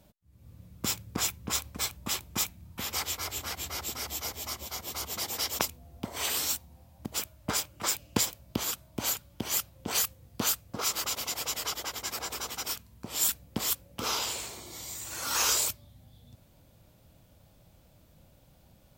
wacom pen 001
digital drawing using wacom pen
arts, draw, drawing